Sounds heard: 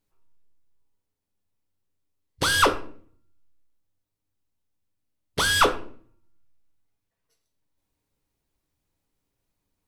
drill, power tool, tools